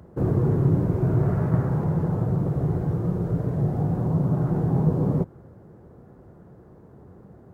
Jet aircraft Super Caravelle overflight // Suhkukone Super Caravelle ylilento
Matkustajakone Super Caravelle. Ylilento nousussa, äänitetty kiitoradan päässä.
Passenger plane Super Caravelle. Overflight after take off. Recorded in the end of the runway.
Paikka/Place: Helsinki-Vantaa lentoasema / airport
Aika/Date: 12.1.1969